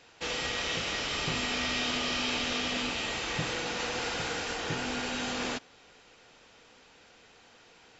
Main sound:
slide rail